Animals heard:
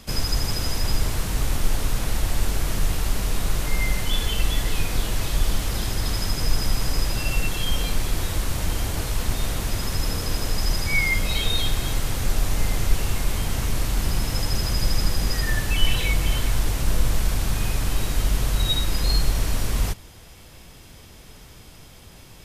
Dark-eyed Junco, Hermit Thrush, Ovenbird